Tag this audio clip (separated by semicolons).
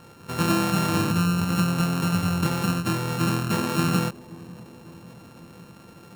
flamenco; acoustic